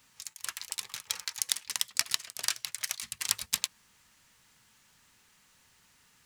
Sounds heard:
crushing